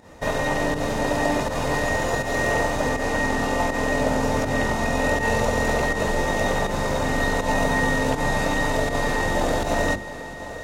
One of these sounds that I found on my hard drive, I forget how it came about. Probably some Rhodes and lots of delay or something.